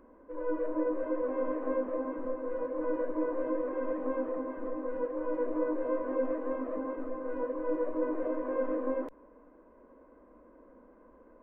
an high moving back an forth wide sound.made in ableton